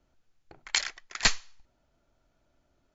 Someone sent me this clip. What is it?
De-cocking semi automatic shotgun quickly
Shotgun, Semi-Automatic